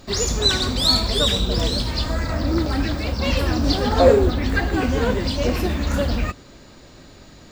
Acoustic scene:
park